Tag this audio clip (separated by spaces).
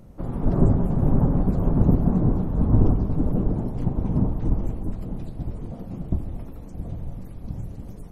BLAST-of-thunder distant-booms distant-rolling-thunder